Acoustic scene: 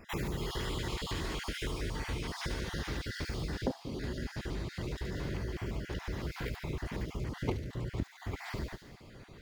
street